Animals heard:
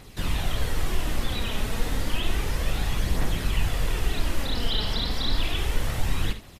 Mourning Warbler, Red-eyed Vireo